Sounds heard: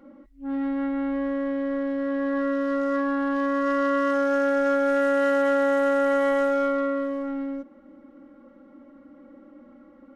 wind instrument and woodwind instrument, musical instrument, music